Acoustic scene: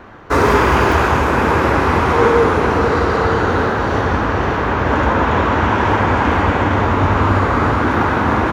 street